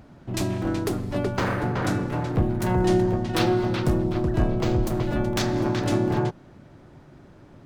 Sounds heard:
keyboard (musical), musical instrument, music